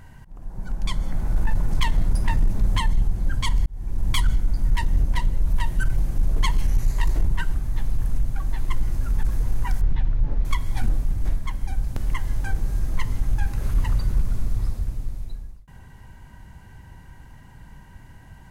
fotja aguait del sabogal
The sound of a coot. Recorded with a Zoom H1 recorder.